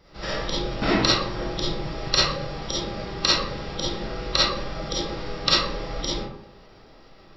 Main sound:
valve